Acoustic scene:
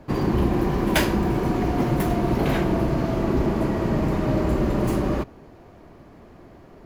subway